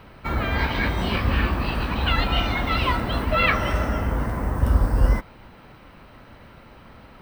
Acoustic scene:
park